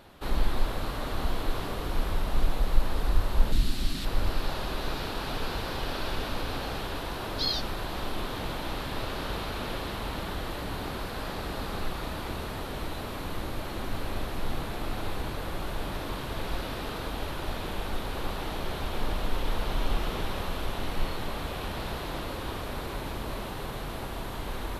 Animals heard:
Hawaii Amakihi